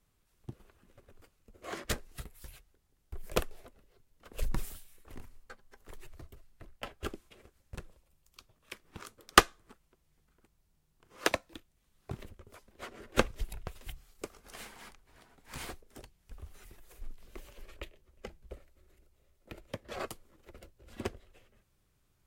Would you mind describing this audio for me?
Box Rustling
Opening a new box and the contents. Closing the box after hearing the noises of the plastic inside the box.